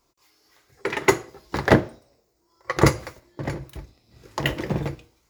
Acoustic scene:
kitchen